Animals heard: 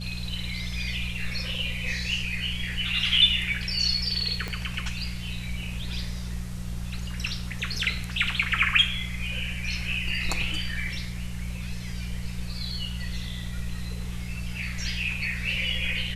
Apapane, Hawaii Amakihi, Hawaii Creeper, Omao, Red-billed Leiothrix